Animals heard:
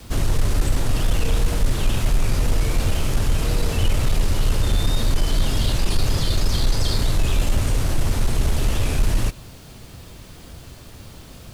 American Robin, Black-capped Chickadee, Ovenbird, Red-eyed Vireo